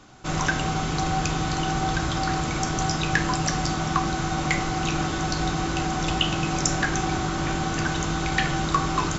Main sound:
pump